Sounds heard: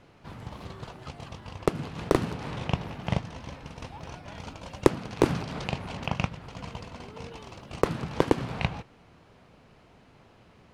fireworks, explosion